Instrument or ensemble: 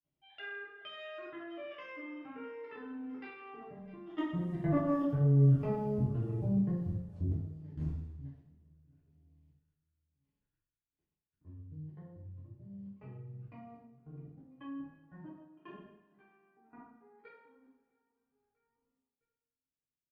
electric guitar